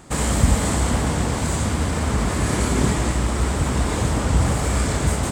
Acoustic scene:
street